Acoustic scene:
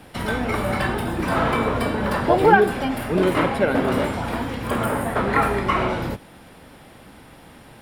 crowded indoor